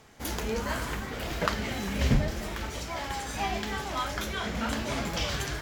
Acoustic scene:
crowded indoor